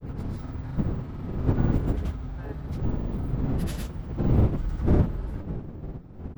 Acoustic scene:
bus